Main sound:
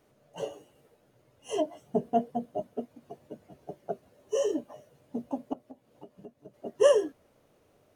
laughter